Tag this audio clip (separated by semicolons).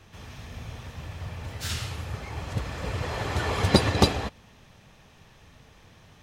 DPA-4017; train